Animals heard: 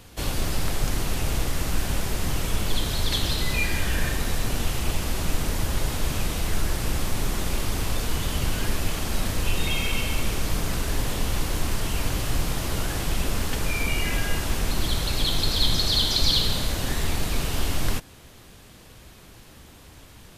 Ovenbird, Red-eyed Vireo, Wood Thrush, Yellow-rumped Warbler